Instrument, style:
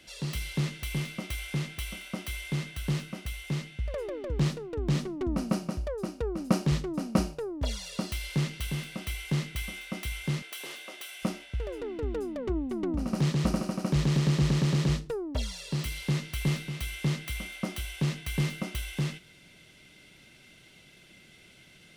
drum kit, afrocuban